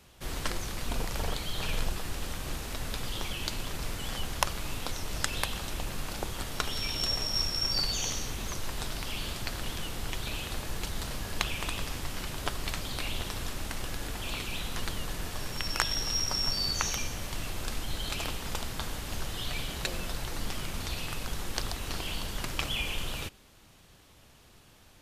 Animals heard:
Black-throated Green Warbler, Red-eyed Vireo, Rose-breasted Grosbeak